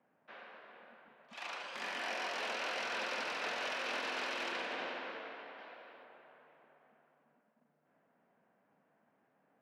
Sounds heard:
mechanisms